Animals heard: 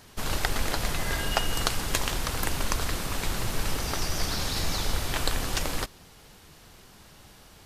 Chestnut-sided Warbler, Wood Thrush